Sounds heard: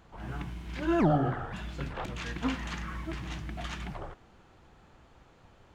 conversation, speech, human voice